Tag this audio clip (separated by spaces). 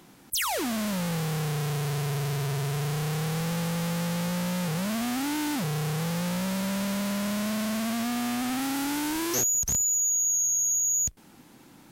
bent circuitbending electricity electronic glitch hum lofi melody noise power